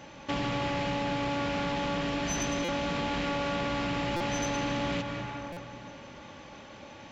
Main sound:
fan